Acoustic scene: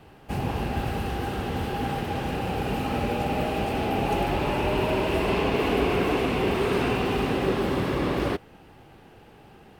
subway station